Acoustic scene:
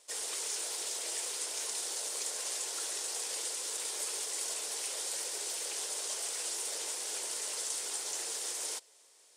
restroom